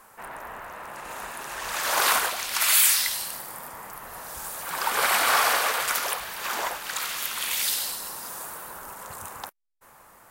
Lake Superior Waves
This recording is of wave ripples hitting the sand on Lake Superior.
This was recorded with a Zoom Hrn Pro Handy Recorder. It was edited in Cubase Le 10 focusing on compression and normalization. The mic used was the built-in mic configuration on the unit positioned on a mini tripod 8 inches above the sand.
field-recording, lake